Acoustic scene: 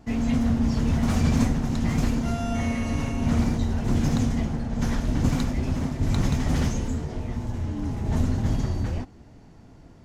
bus